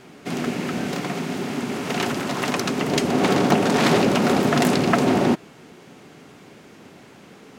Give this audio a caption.
Noise of heavy rain + wind gusts on window glass. Primo EM172 capsules into microphone Amplifier FEL BMA2, PCM-M10 recorder. Near La Macera (Valencia de Alcantara, Caceres, Spain)